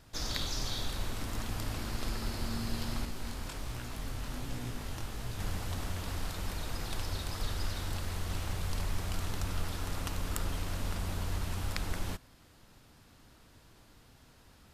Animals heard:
Ovenbird, Pine Warbler